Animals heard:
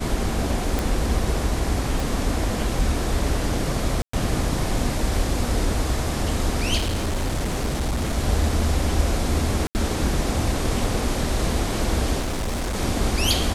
Great Crested Flycatcher